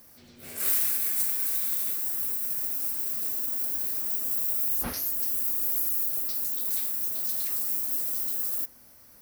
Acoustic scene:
restroom